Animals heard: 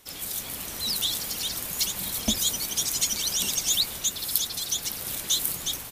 Mariqua Sunbird